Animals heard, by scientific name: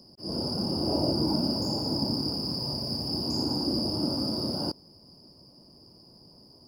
Anaxipha vernalis